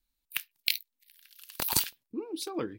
I Just Broke Some Old Brown Celery And It Left A Nice Refreshing Sent On My Hands. Anyways It Makes A Bone Crunch Sound I Guess
celery, crunch, crack, break, bone